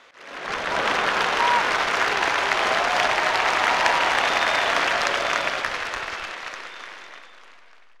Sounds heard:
applause, human group actions